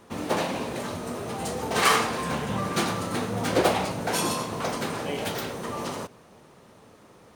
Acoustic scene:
cafe